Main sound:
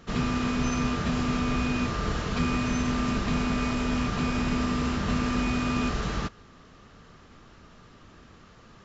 slide rail